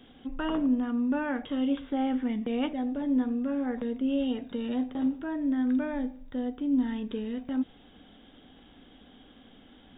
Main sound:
mosquito